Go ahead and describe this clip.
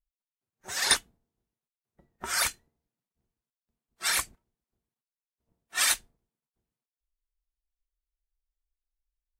Weapon SwordDraw
A sword draw sound I made by scraping a machete on a sledge hammer. Recorded with my Walkman Mp3 Player/Recorder. Simulated stereo, digitally enhanced.